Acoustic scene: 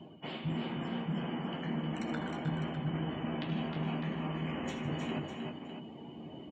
cafe